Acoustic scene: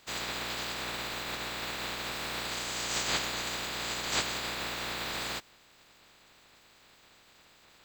elevator